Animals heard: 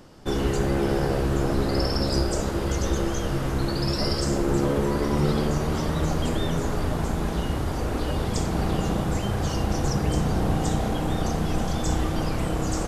Rufous-capped Warbler, Tropical Kingbird